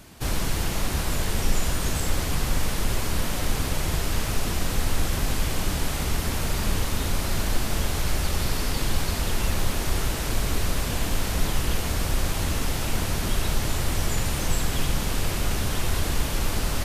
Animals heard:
Blackburnian Warbler, Common Yellowthroat